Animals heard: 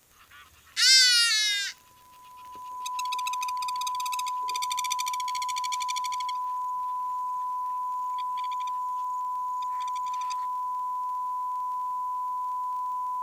Hadada Ibis, Long-toed Lapwing